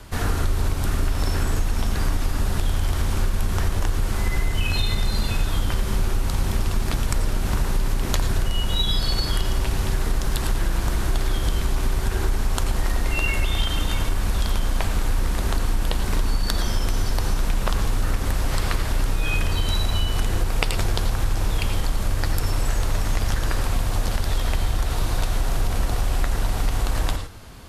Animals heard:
Hermit Thrush, Red-winged Blackbird